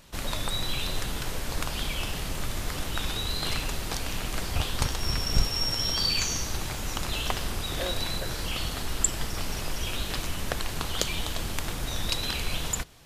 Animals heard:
Black-throated Green Warbler, Eastern Wood pewee, Red-eyed Vireo